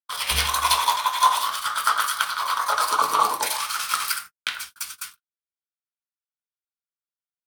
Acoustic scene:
restroom